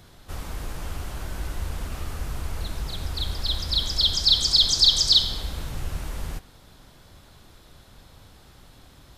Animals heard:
Ovenbird